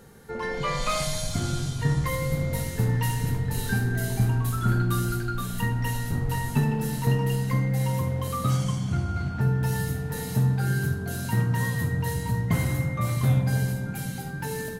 Xylophones Practicing There is No Place Like Nebraska
Xylophones practicing the song "There is No Place Like Nebraska". Needless to say, this was recorded in Nebraska. They were practicing for a football game.
ambience, band, band-practice, cacophonous, college, football, like, music, nebraska, no, noisy, percussion, percussive, place, practice, practicing, there, there-is-no-place-like-nebraska, xylophones